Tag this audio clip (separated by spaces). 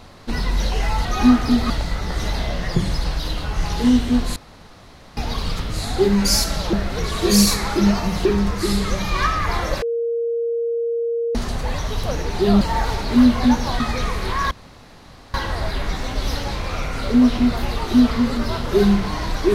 Zoo Barcelona animals Spain calao birds field-recording ZooSonor